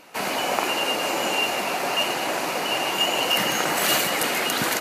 Thunderbolts-River
Bell birds by a bubbling brook and some squeaky bummbling by the sound recordist.
Birds, river